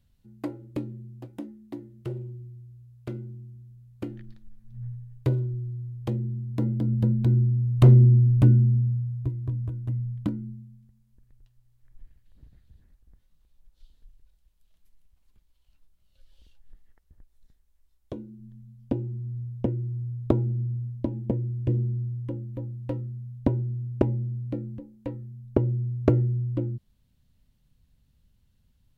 I am recording this drum's resonance mainly for an ebay post....not sure if i can embed on ebay.
I like the drum but I have too many drums.
1 drum appears to be a lone tabla drum longing for a partner and a drummer who knows how to play it the :"right way"... here I appear to be falling into mostly simplistic rhythms that are intermittant....peace....
drum, inexperienced, random, resonance, tabla, vibration